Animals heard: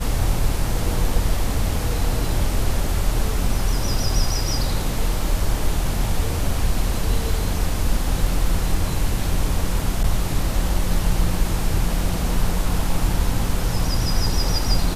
Mourning Dove, Yellow-rumped Warbler